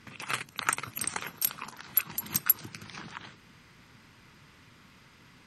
Recorded with an small Olympus recorder set on the ground next to an open package of crackers. This medium-large dog has a long mouth (like a echoing cave) and all her teeth, which makes for some hearty crunching sounds. There's a full longer version of her munching on the sleeve of crackers uploaded here too
Her collar tags jingle a bit too -sorry about that